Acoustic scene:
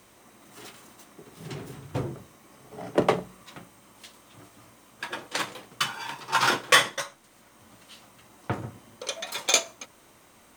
kitchen